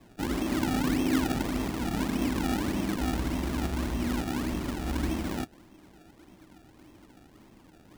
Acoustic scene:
residential area